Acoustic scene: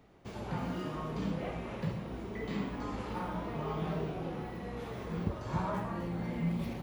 cafe